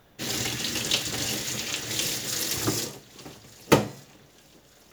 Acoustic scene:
kitchen